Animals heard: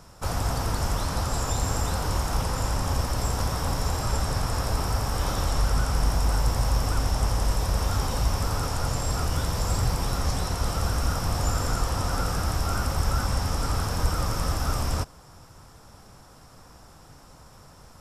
American Crow, Cedar Waxwing